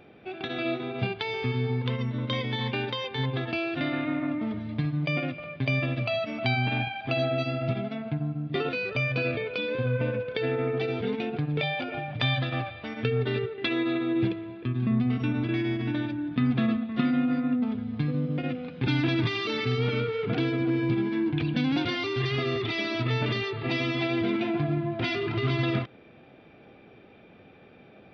Dm Improvisation LooP
This is improvisation, record by guitar rig, whith using guitar pedals effects: tremolo, reverberation, overdrive. Improvisation played on loop-rhyphm, syncopation, seventh chords. I don know what the temp heare. This record made by spontaneously:)
looks like at jazz music:)
chord, electric, experimental, guitar, Improvisation, jazz, loop, overdrive, power-chord, reverberation, riff, rock, solo, syncopation, tremolo